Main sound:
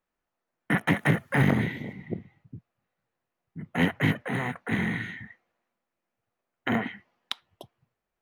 throat clearing